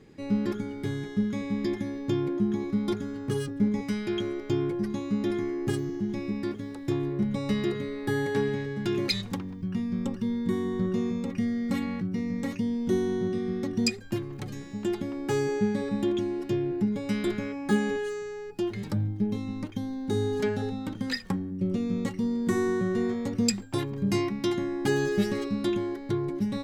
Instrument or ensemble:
acoustic guitar